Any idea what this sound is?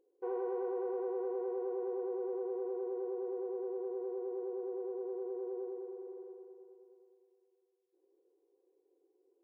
ruimte trompet2
some sort of space brass lead pad thing